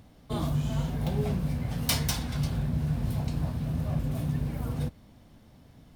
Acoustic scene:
crowded indoor